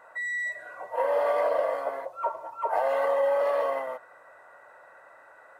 Moose Elk Moose and Elk together
Elk, Moose